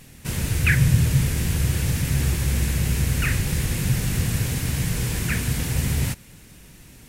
Winter afternoon footsteps in snow
It's me, walking in the snow towards the recorder. It's a winters afternoon in Denmark and we've just had a bit of snow again. The machinery from some farmers near by, is making an almost not noticeable low dronelike noise, in the background.
Recorded with a Sony HI-MD walkman MZ-NH1 minidisc recorder and a pair of binaural microphones. Edited in Audacity 1.3.4 beta